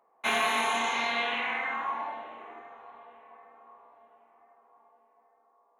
synth effect hit 2
cymbal, hit